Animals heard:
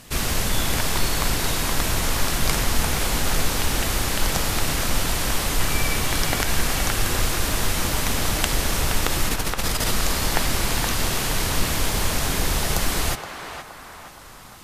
Hermit Thrush